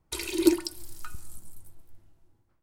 Pouring water (short version)
Pouring water in a metal cooking pot.
Recorded with Tascam DR-40X.
liquid, pouring, kitchen, water, cooking